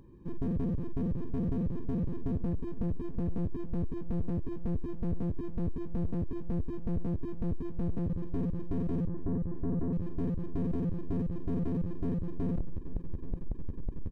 This is a complex couple of seconds that I got out of BitWiz. You can probably take a few seconds out here and there to get a bizarre bit of high-paced music together. Thanks!
rave, bitwiz, 8bit, glitch, idm, dance